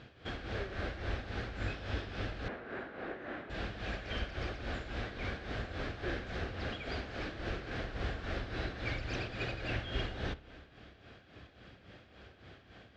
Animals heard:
American Robin, Gray Catbird